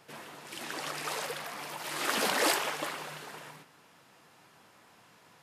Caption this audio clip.
Waves on a gravel lakeshore - recorded at the Bodensee (Lake Constance)
Small regular waves falling on the gravel lakeshore of the Bodensee (Lake Constance), which is the largest lake in Germany. This lake is so large that - as you can hear - it has some 'real waves', which sound very relaxing :)
Recorded on an iPhone 7, Aug. 2017.